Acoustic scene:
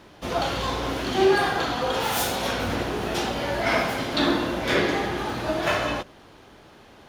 restaurant